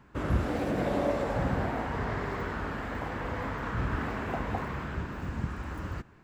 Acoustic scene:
street